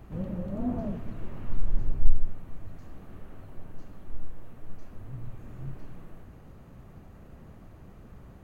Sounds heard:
wind